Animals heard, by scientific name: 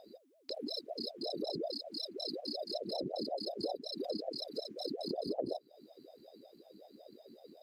Gryllus campestris